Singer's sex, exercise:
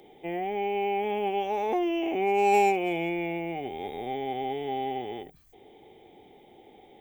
male, arpeggios